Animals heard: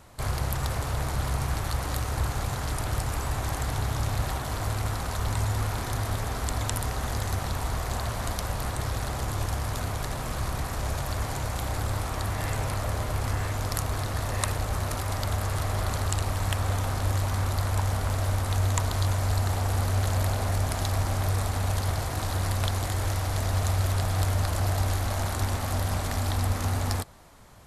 Mallard